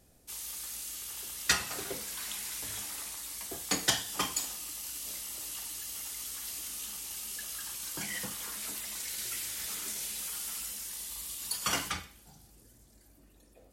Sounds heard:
cutlery dishes, running water